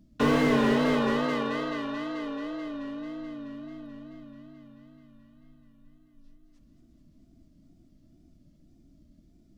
A large metal pot held by hand is struck on the bottom, producing a noisy gong-like attack without the pot's deeper resonance in the tail of the sound.(Recorded with a stereo pair of AKG C414 XLII microphones)